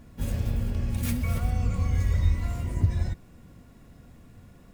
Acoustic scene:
car